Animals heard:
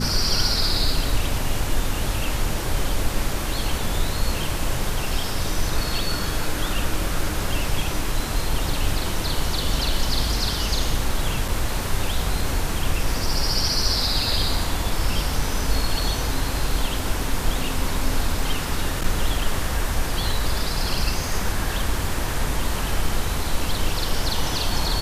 American Crow, Black-throated Blue Warbler, Black-throated Green Warbler, Eastern Wood pewee, Ovenbird, Pine Warbler, Red-eyed Vireo